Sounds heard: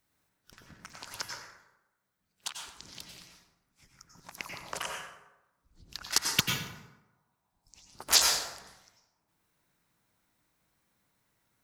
hands